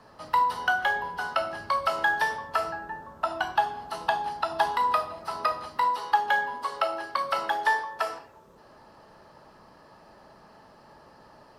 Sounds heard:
phone ringing